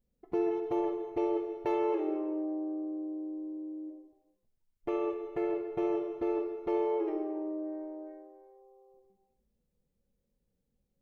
REGGAE GIT 3
REGGAE upstrokes loop
loop, reggae